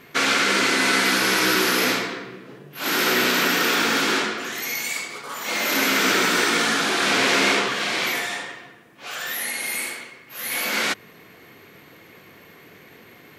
Some workers under Paris recorded on DAT (Tascam DAP-1) with a Sennheiser ME66 by G de Courtivron.